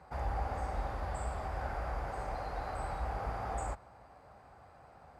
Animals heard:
unidentified bird